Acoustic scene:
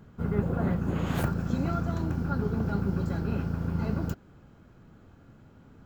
car